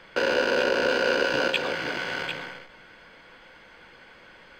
Some of the glitch / ambient sounds that I've created.
idm, reaktor, glitch